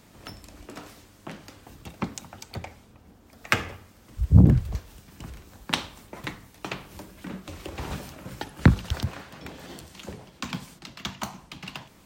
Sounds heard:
door open close, footsteps, keyboard typing